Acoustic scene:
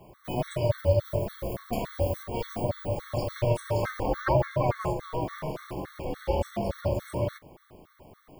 crowded indoor